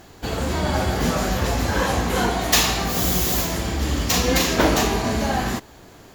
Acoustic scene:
cafe